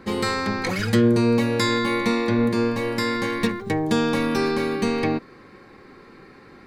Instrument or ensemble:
acoustic guitar